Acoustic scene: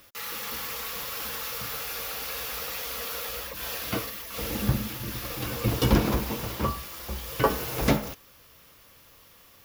kitchen